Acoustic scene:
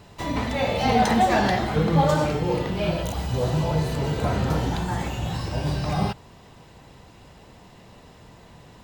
restaurant